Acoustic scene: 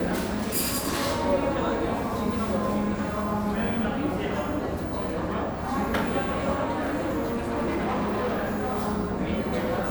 cafe